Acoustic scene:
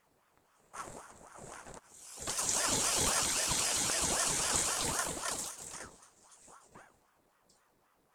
kitchen